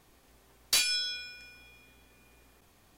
My Sword Hit 1
Sword striking another sword.